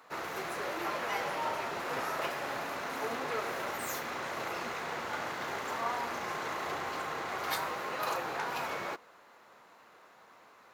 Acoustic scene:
subway